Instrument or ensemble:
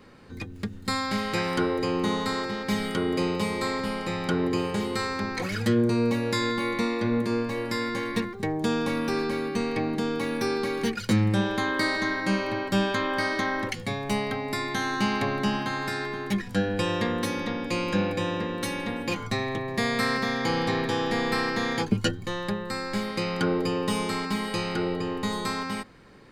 acoustic guitar